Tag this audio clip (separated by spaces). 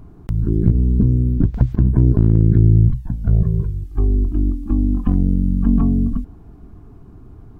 Groove Music